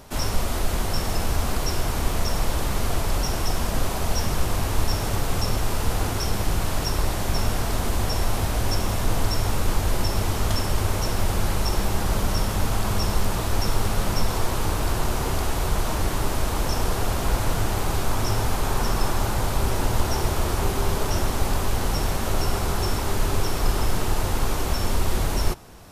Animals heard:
Red Squirrel